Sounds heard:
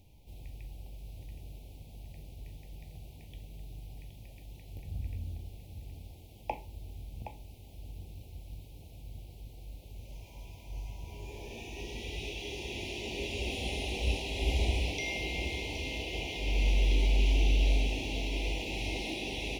phone ringing, vacuum cleaner